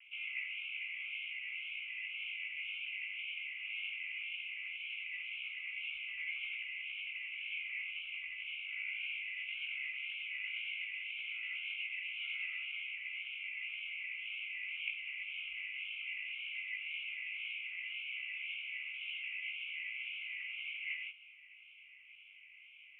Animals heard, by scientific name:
Poecilimon artedentatus